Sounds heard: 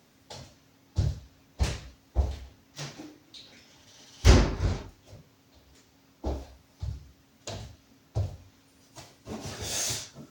footsteps, window open close